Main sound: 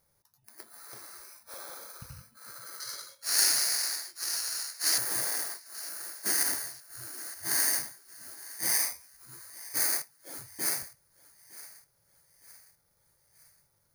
sigh